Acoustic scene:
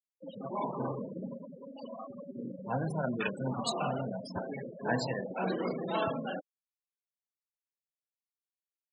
restaurant